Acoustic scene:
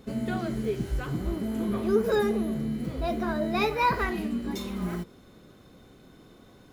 restaurant